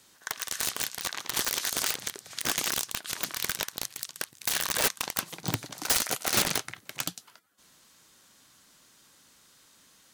Open plastic packaging
Opening a plastic packaging. Recorded with Shure SM7B
open, packaging, plastic